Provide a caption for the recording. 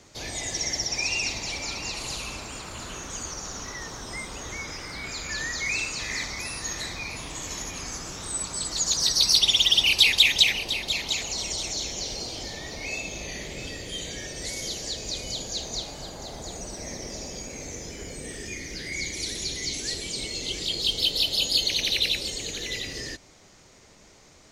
forest sound mixed with audacity